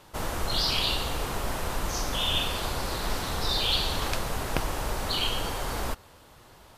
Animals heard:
Red-eyed Vireo